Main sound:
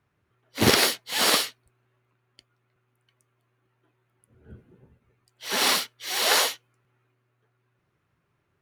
sniff